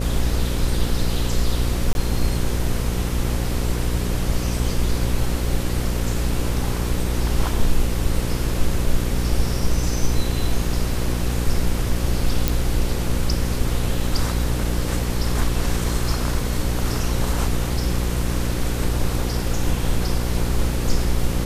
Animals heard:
Black-throated Green Warbler, Ovenbird